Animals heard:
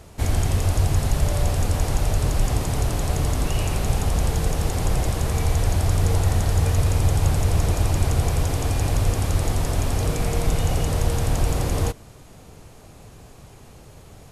Great Crested Flycatcher